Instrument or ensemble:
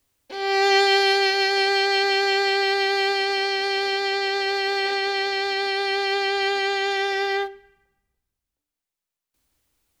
violin